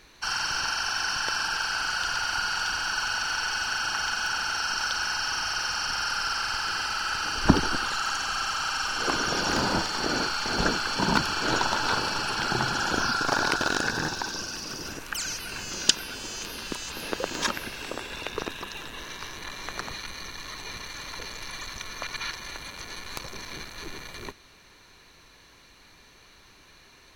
Earthenware vessel placed in a spring
An earthenware (ceramic) vessel submerged under water. The vase has been fitted with a contact microphone and the sound is produced by air escaping its pours as they are filled with water. The item is made from the clay sourced from the spring.